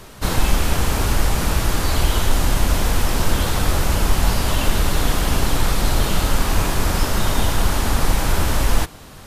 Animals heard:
Red-eyed Vireo